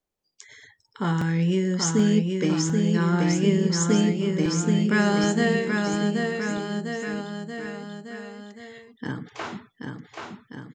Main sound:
sigh